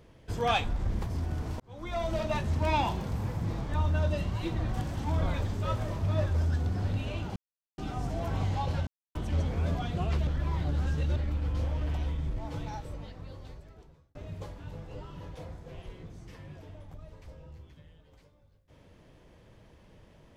Street Noise w preacher
Street preacher in Richmond, Virginia. Mentions 1940s Germany, fades out into street band.
street, preacher, richmond